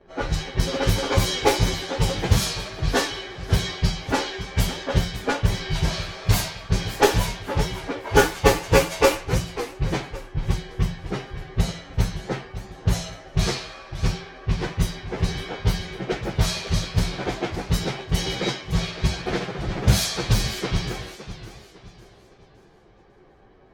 HipHop kit - straight beat 7 - stakesishigh small+fat snare
Some straight drum beats and fills inspired by the song Stakes is high by J Dilla, played on my hip hop drum kit, with lots of ride use:
18" Tamburo kick
12x7" Mapex snare
14x6" Gretsch snare (fat)
14" old Zildjian New Beat hi hats w tambourine on top
18"+20" rides on top of each other for trashy effect
21" Zildjian K Custom Special Dry Ride
14" Sabian Encore Crash
18" Zildjian A Custom EFX Crash